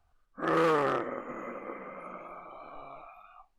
female growl1
Zombie-like, drawn out roar by a female. Recorded and performed by myself.